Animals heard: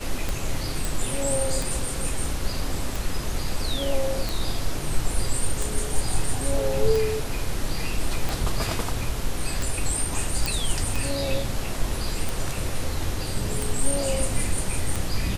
Chestnut-capped Brushfinch, unidentified bird